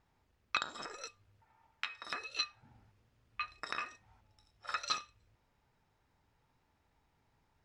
Sonido de una taza rozando con otro objeto hecho de cerámica
Cups, Roce, Tocar